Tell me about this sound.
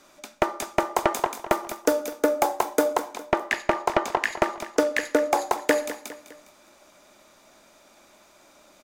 Drum n Bass Hi-Hat Conga Loop
Hi-hats and Conga's looping for your drum n bass. Made in Reason.
amen, bongo, congas, drum, drum-n-bass, jungle